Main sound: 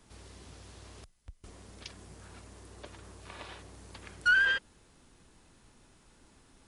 horse neigh